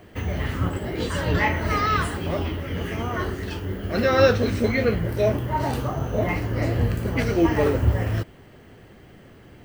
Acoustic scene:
park